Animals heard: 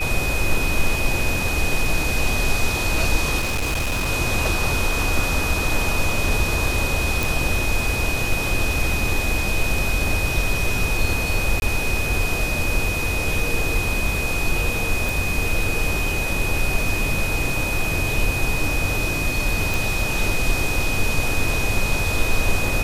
Black-throated Green Warbler